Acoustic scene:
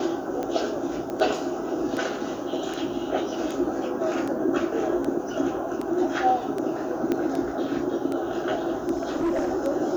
park